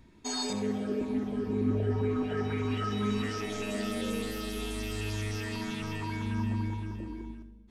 Spacial swirl
The sound a white hole would probably make.
Made with Grain Science app, edited with WavePad.
signal, sci-fi, space, cinematic